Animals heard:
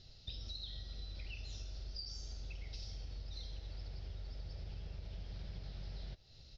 Gray Catbird, Ovenbird